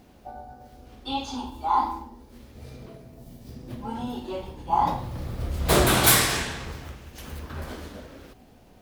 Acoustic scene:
elevator